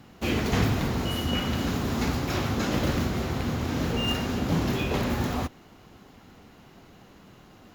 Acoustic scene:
subway station